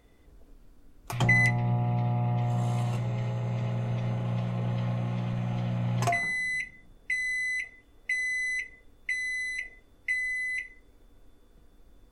sounds of a microwave
beep, machine, microwave